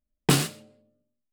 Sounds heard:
snare drum, drum, percussion, musical instrument, music